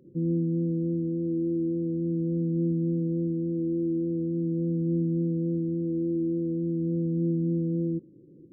A Phase drone sound in the key of A. Made in ZynAddSubFX, a software synthesizer software made for Linux. This was recorded through Audacity 1.3.5 beta, on Ubuntu Linux 8.04.2 LTS.